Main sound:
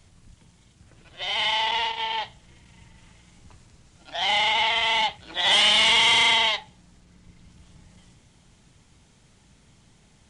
sheep or goat bleat